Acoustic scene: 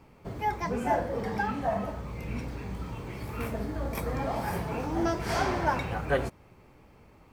restaurant